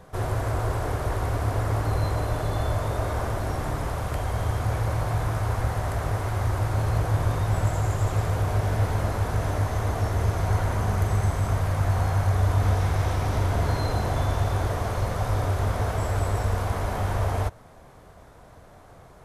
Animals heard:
Black-capped Chickadee